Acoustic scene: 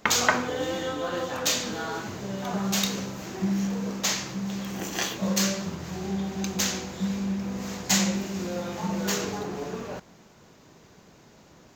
restaurant